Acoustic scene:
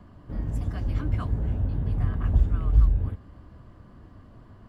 car